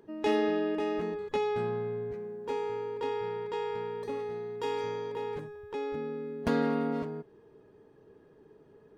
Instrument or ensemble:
acoustic guitar